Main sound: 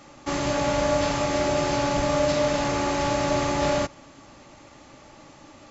fan